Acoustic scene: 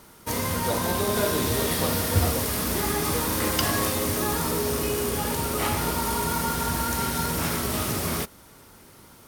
restaurant